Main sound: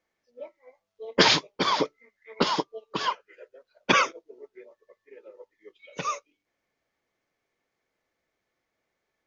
cough